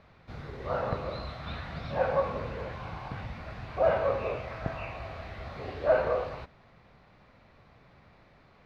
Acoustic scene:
park